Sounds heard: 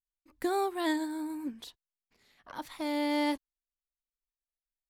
female singing, singing, human voice